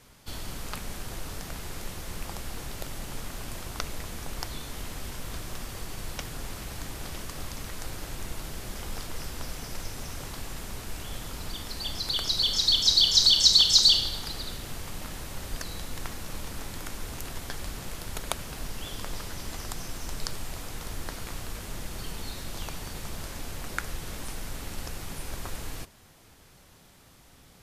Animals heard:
Black-throated Green Warbler, Blackburnian Warbler, Blue-headed Vireo, Ovenbird